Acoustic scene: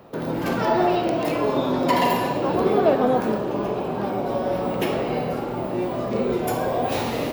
cafe